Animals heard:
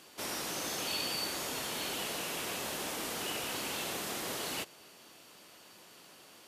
Black-throated Green Warbler, Red-eyed Vireo